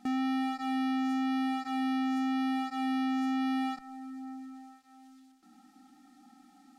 51 synth-reed tone sampled from casio magical light synthesizer